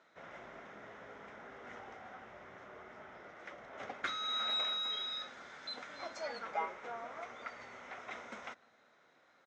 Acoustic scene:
bus